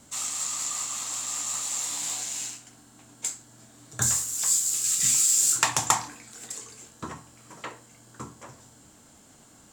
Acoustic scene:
restroom